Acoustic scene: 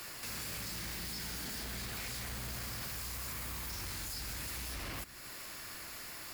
street